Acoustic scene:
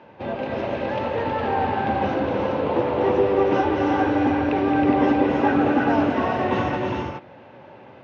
street